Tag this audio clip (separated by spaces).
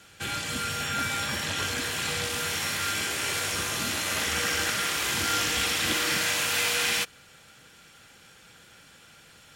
film dark sound-design sci-fi riser chaos cinematic